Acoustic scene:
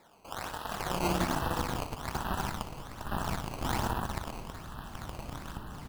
subway station